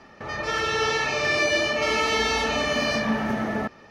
A German fire engine with sirens passes by.